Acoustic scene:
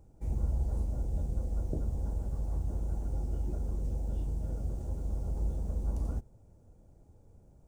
bus